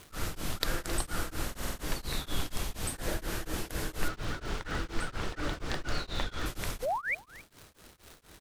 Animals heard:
American Crow, Red-winged Blackbird